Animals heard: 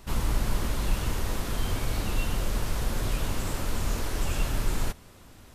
Black-capped Chickadee, Hermit Thrush, Red-eyed Vireo